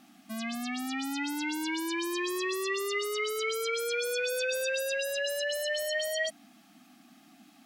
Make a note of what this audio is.
VALENTIN Alexis 2015 2016 UFO-engine
This final sound was generated from a whistle, created with frenquencies going from 300 Hz to 600 Hz, with an icreasing amplitude. A wah-wah effect was added to created a modular sound that seems like an engine from an unknown spaceship.